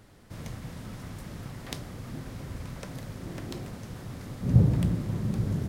thunder rain1
Storm over a London suburb at night, recorded on a Zoom H1 placed on a window ledge recording through an open window.
I'd love to hear from anyone using this sound, but it's here for anyone to use.
field-recording, h1, rain, storm, thunder, thunderstorm, zoom